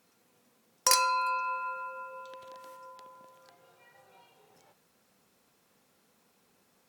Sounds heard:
chink and clink, human group actions, liquid, glass